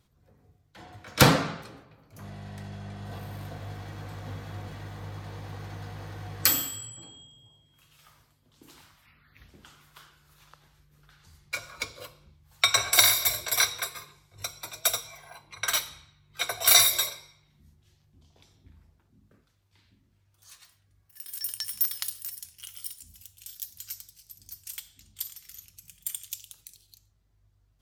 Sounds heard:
cutlery dishes, footsteps, keychain, microwave